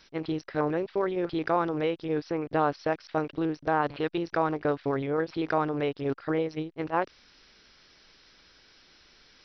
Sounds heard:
speech synthesizer, speech, human voice